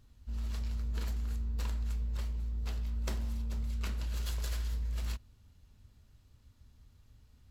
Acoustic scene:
restroom